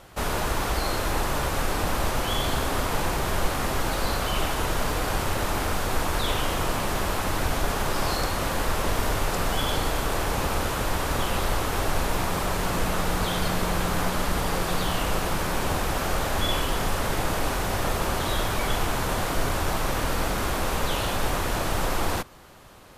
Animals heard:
Blue-headed Vireo